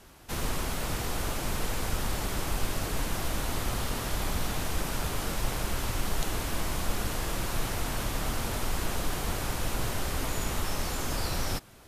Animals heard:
Black-throated Blue Warbler, Brown Creeper